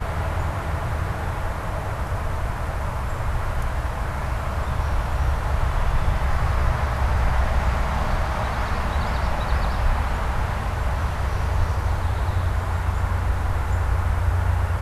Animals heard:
Common Yellowthroat